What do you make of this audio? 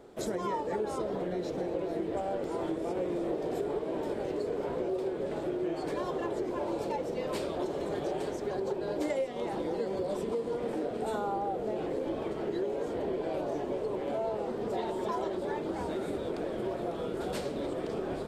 Floor trading1
Ambient sounds on the trading floor before the opening bell, walking on the trading floor, groups of people talking in the background, friendly chatter,
calls, crash, cry, derivatives, exchange, floor, floor-trader, floor-trading, futures, hedge, money, open, open-outcry, options, out, pit, Pit-trading, puts, stock-market, stocks, trader